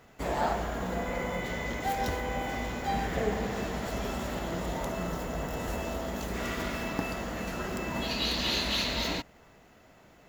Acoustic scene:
subway station